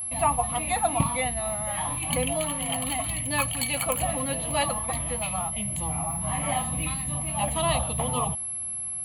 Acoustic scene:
crowded indoor